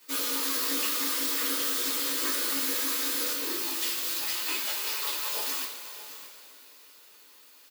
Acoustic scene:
restroom